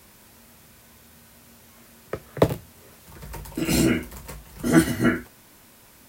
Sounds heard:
keyboard typing